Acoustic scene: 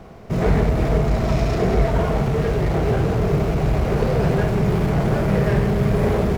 subway